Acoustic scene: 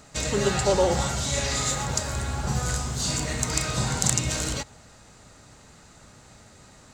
restaurant